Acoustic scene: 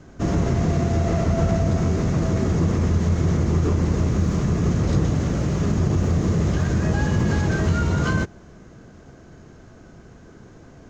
subway